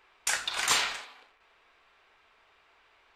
This is sound of Shotgun Reloading.
It is created using Baikal`s MP-654K, and edited in Audacity.
You can use this sound in any game where there is Shotgun. For example, mods for Doom 3.
doom, freedoom, gun, reload, shotgun, weapon